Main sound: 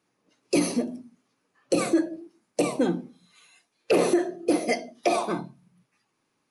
cough